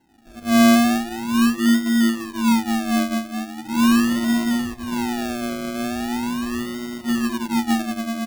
Dartmouth Noon Whistle
This a recording that I made in 1984 of the Noon Whistle at Dartmouth College, Hanover, NH. It was originally recorded to audio cassette using a JVC Boom Box (with built-in microphones).
dartmouth-college, ambient, field-recording, steam-whistle